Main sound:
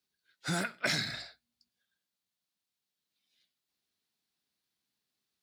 throat clearing